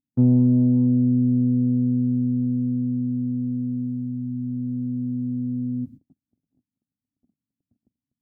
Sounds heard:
bass guitar, guitar, plucked string instrument, musical instrument, music